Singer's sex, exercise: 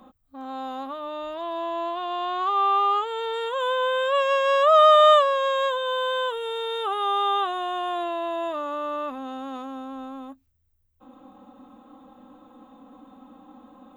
female, scales